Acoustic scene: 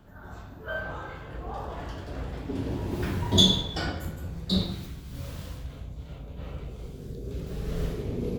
elevator